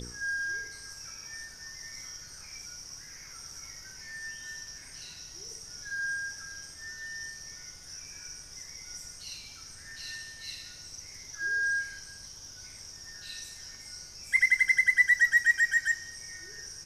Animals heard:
Amazonian Motmot, Black-faced Antthrush, Cobalt-winged Parakeet, Gray-crowned Flycatcher, Hauxwell's Thrush, White-throated Toucan, unidentified bird